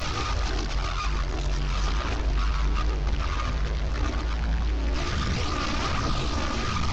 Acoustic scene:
residential area